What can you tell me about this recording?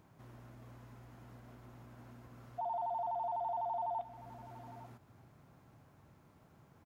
Ringing Phone
House phone ringing in an open kitchen.